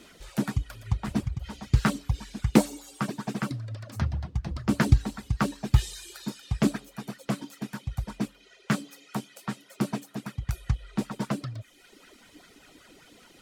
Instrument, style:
drum kit, jazz